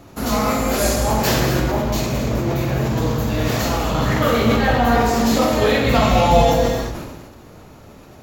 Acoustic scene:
cafe